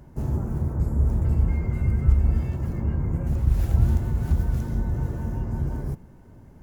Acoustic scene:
car